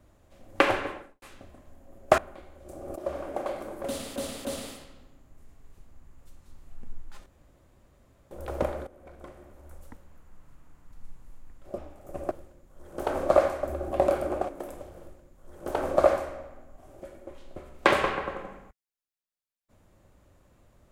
Skateboard rolling on tiles indoors